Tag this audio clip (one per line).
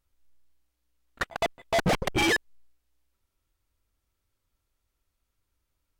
rythmic-distortion
glitch
murderbreak
coleco
core
bending
circuit-bent
just-plain-mental
experimental